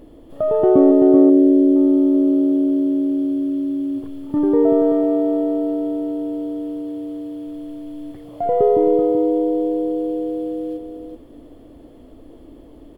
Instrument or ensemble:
electric guitar